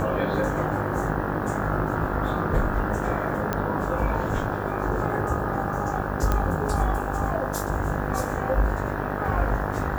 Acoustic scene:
street